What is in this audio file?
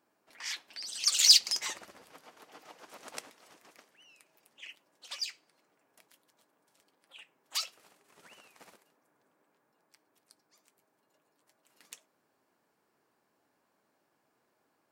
Birds at Feeder
Birds recorded coming to a feeder in my garden. The main sounds come from starlings (Sturnus vulgaris); collared doves (Streptopelia decaocto) can be heard a couple of times. The wing sounds of woodpigeon (Columba palumbus), great tit (Parus major) and house sparrow (Passer domesticus) can also be heard.
Recorded with a Sennheiser K6/ME66 mic on a stand, attached to a Zoom H5 via a long lead. Edited with Audacity. No noise reduction or other enhancement.
birds, birds-at-feeder, field-recording, nature, starlings